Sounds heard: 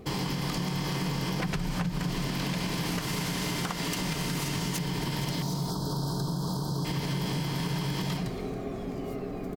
printer, mechanisms